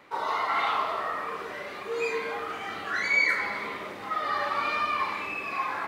school children playing
Children in the distance playing in city schoolyard in the early morning with general light background traffic and building ambiance. Recorded in downtown Oaxaca, Mexico 2014.
child, children, city, games, kid, kids, kindergarten, morning, play, playground, playing, school-yard, scream, screaming, shouting, yell, yelling